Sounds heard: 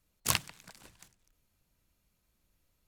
crack